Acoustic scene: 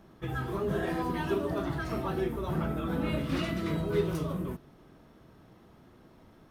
crowded indoor